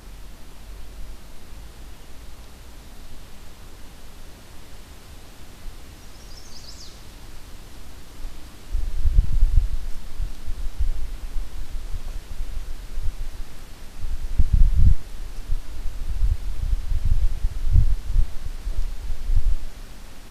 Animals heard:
Chestnut-sided Warbler